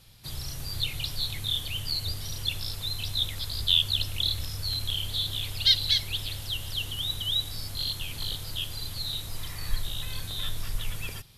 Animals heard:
Erckel's Francolin, Eurasian Skylark, Hawaii Amakihi